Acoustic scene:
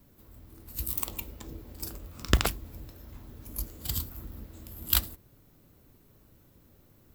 kitchen